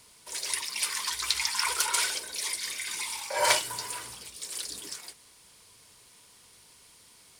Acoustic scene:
kitchen